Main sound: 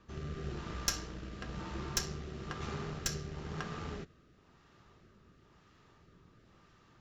valve